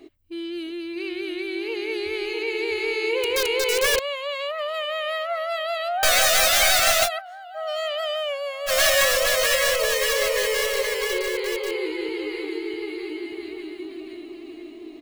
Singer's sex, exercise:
female, scales